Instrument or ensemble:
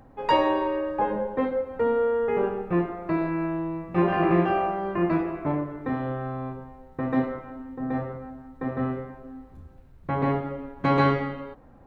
solo piano